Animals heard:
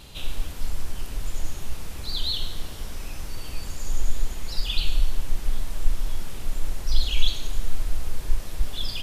Black-capped Chickadee, Red-eyed Vireo